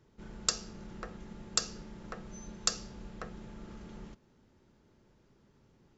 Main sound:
valve